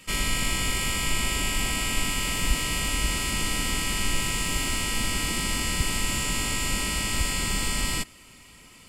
Street light noise
Street light with sodium-vapor lamp produces noise with freuqency of 50 Hz.